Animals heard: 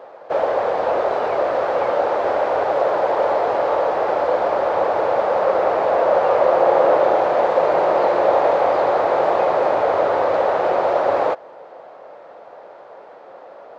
American Robin, unidentified bird